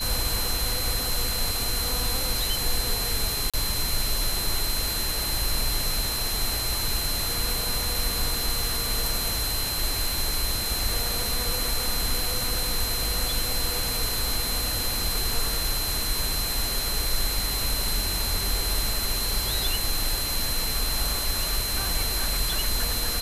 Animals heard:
Hawaii Amakihi